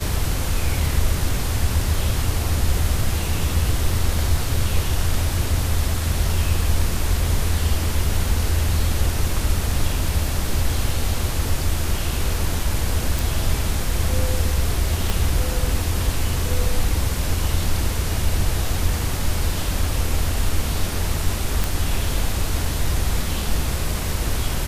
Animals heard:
Mourning Dove, Red-eyed Vireo